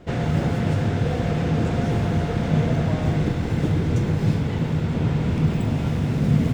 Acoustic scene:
subway